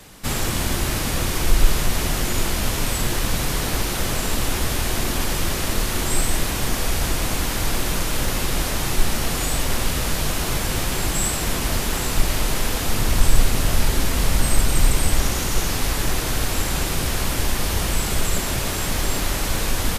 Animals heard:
Golden-crowned Kinglet